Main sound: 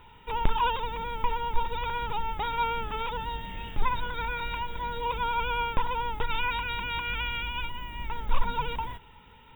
mosquito